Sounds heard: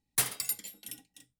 cutlery and silverware, domestic sounds and home sounds